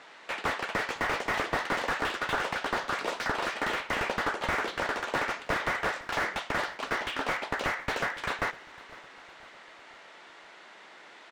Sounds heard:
applause, human group actions